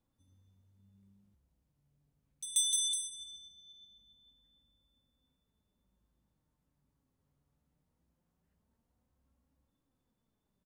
A beats of small bronze bell. The bell painted with oil paint.
See also in the package
Recorded: 03-02-2013.
Recorder: Tascam DR-40
bell, bonze-bell, clang, ding, metallic, ring, ringing, small-bell, ting